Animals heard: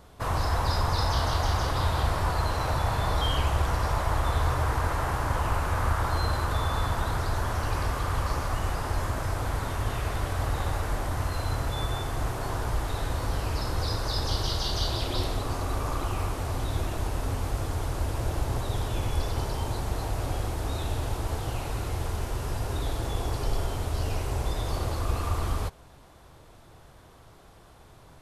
American Goldfinch, Black-capped Chickadee, Northern Waterthrush, Yellow-throated Vireo, unidentified bird